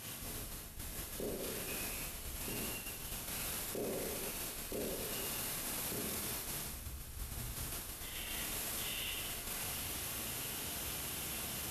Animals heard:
Chinese Hwamei